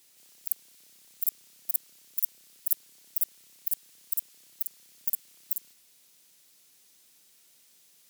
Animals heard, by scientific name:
Thyreonotus corsicus